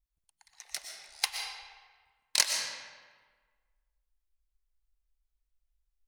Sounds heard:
camera, mechanisms